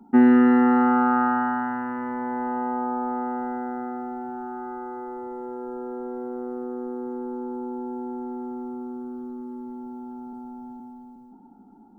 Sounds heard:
piano, keyboard (musical), musical instrument, music